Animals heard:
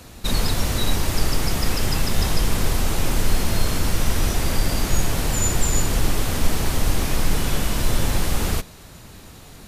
Black-throated Green Warbler, Golden-crowned Kinglet, Swainson's Thrush, Winter Wren